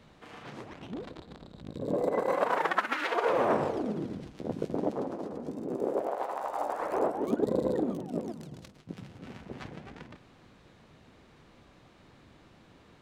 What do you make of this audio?
ESERBEZE Granular scape 39
16.This sample is part of the "ESERBEZE Granular scape pack 3" sample pack. 4 minutes of weird granular space ambiance. Frequency and filter sweeps with some LFO's on them.